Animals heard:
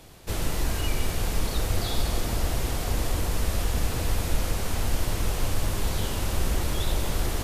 Blue-headed Vireo